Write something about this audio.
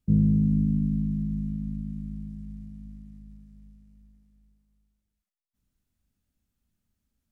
First octave note.
bass, electric, multisample, guitar